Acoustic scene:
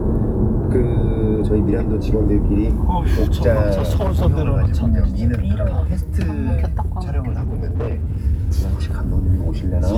car